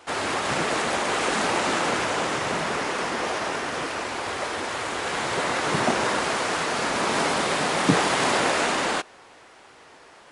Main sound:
waves